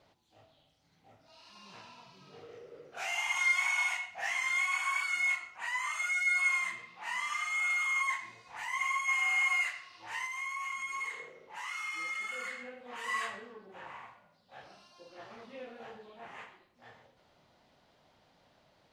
Content warning
not for the faint of heart, young pigs' slaughter. Recorded in a country house's open yard near Cabra, S Spain. Sennheiser ME66 + MKH30, Shure FP24 preamp, Edirol R09 recorder. It was very hard for me to record this so I hope it's any use (should be hard to synthesize, I guess...)
EDIT: I feel the need to clarify. This is the traditional way of killing the pig in Spanish (and many other countries) rural environment. It is based on bleeding (severance of the major blood vessels), which is not the norm in industrial slaughter houses nowadays. There stunning is applied previously to reduce suffering. I uploaded this to document a cruel traditional practice, for the sake of anthropological interest if you wish. Listeners can extract her/his own ethic/moral implications.
animal, butchering, death, field-recording, horrific, meat, nature, pig, scream, slaughter, squeal, suffering